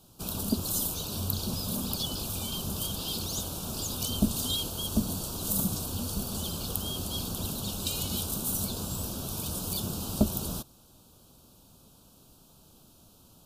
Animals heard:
Gabar Goshawk